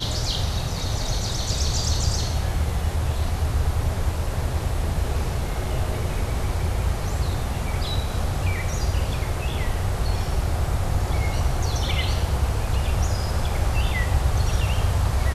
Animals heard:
Gray Catbird, Ovenbird, Red-eyed Vireo